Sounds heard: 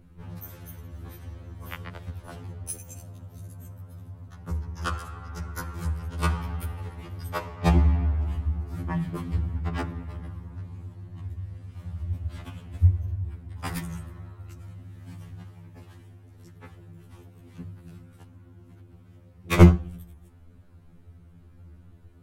door open close, footsteps, keychain